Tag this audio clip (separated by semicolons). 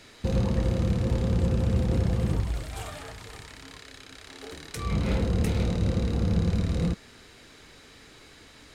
machines; washing; lavadoras